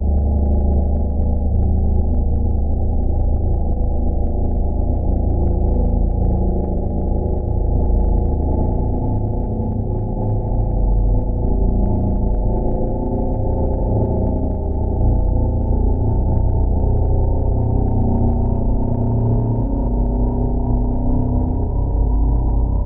warpdrive-long
The result of a preset made a long time ago in Logic Pro's Sculpture PM Synth. This pack contains a few varied samples of the preset.
build, cruiser, drive, gun, hyper, laser, long, pitch, sci-fi, ship, space, spaceship, star, synth, warp